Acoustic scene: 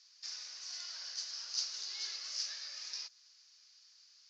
crowded indoor